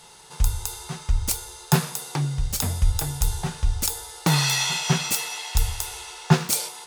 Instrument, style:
drum kit, jazz